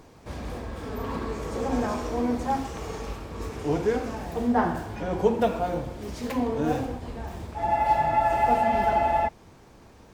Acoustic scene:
subway station